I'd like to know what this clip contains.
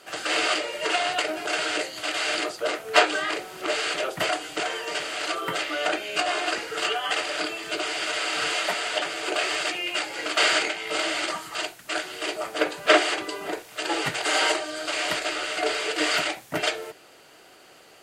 Tunning Radio
This recording contains sounds typical for tunning a radio as a noise voices...